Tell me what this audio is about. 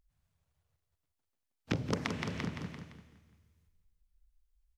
Body falls
An actor collapsing on a stage floor. Mostly thud, not much clothing noise.